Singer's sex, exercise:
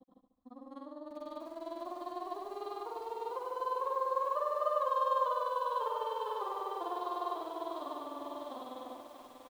female, scales